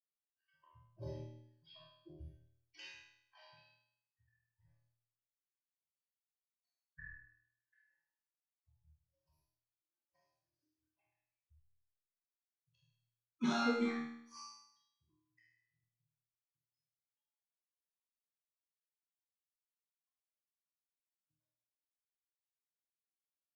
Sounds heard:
door open close, keyboard typing